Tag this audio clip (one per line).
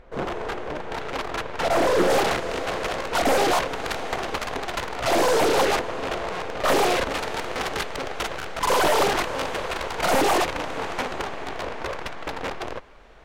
arpeggio
resonance
chords
loop
distortion
synthesizer
arp
chord
synth
static